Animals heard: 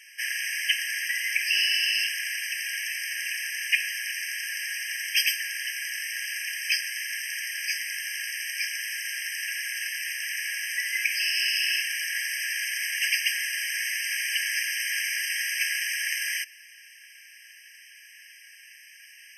Red-winged Blackbird